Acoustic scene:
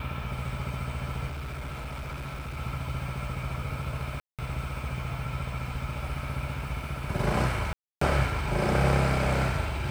residential area